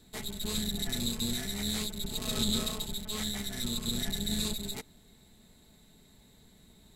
Experimentation with programs that i "Rediscovered". I didn't think these "New" programs were worthy of using, but to my surprise they are actually extremely interesting to work with!
These are really some bizarre effects that were produced with the new programs.
:::::::::::::::::::::::::: Enjoy!